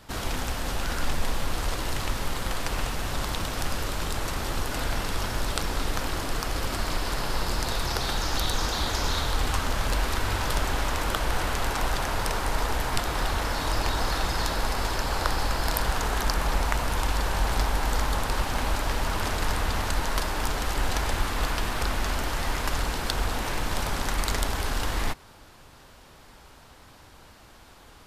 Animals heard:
Ovenbird, Pine Warbler